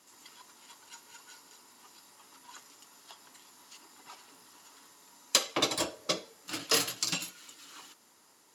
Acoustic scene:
kitchen